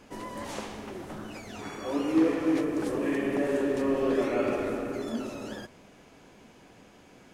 20101023.santa.ana.church
ambiance of catholic church during ceremony, with (amplified) voice speaking in Spanish, reverberant steps, murmur of praying, and a squeaky door that tourists open /close again and again. Recorded at Church of Santa Ana, Granada, Spain, with Shure WL183 pair into Olympus LS10 recorder
ambiance, ceremony, church, door, field-recording, squeak